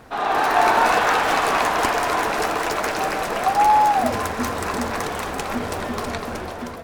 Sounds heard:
crowd, human group actions